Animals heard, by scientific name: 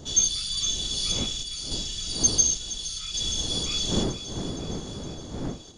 Boana albomarginata